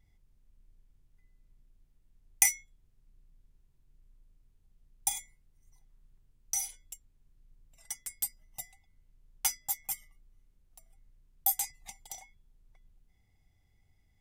COFFEE MUG CLANKS
-Coffee mug strikes and clanks